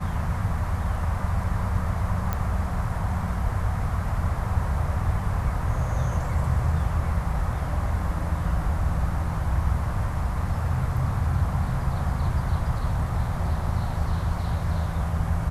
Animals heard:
Blue-winged Warbler, Northern Cardinal